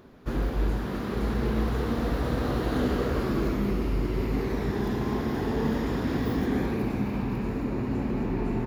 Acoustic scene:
residential area